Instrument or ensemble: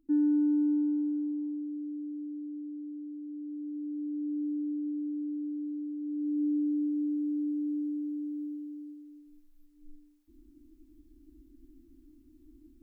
hand chimes